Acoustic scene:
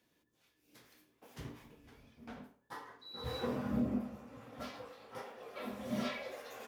restroom